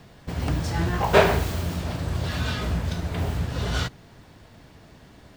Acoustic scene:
restaurant